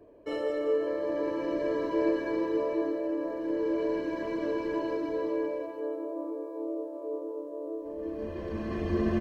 Pablo Escobar's Reflections / WW2
Pablo Escobar's Reflections
Insights into Escobar's thoughts, emotions, his inner world. Ride the highs of freedom, sink into sadness, relive untold memories, and get lost in a haunting beauty that defies description. This is the epic echo of a life lived on the edge — Larger Than Life.
WW2
This soundscape works also as a WW2 theme, when someone says farewell and is supposed to never come back : Farewell, Arrivederci, Au Revoir, Tschüss, Adios
adios, arrivederci, au, escobar, farewell, goodbye, love, movie, pablo, revoir, tschuss, war, world, world-war, ww2